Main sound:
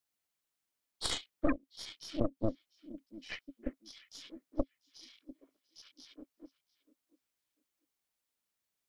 sniff